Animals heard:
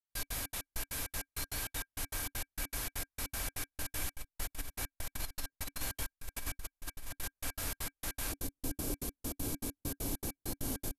Hawaii Amakihi